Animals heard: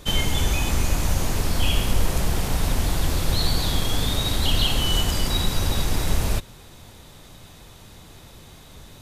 Black-and-white Warbler, Eastern Wood pewee, Hermit Thrush, Ovenbird, Red-eyed Vireo